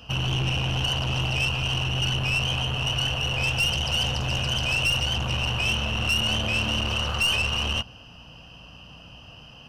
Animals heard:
Swamp Sparrow